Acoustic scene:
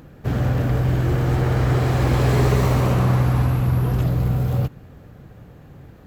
street